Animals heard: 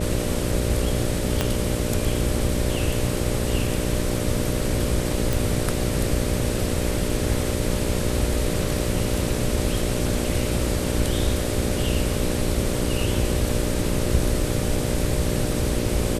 Scarlet Tanager